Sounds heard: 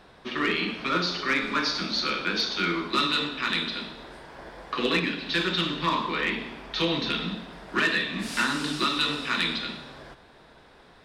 train, rail transport, vehicle